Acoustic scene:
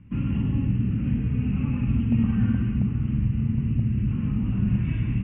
crowded indoor